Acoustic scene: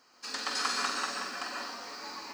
restaurant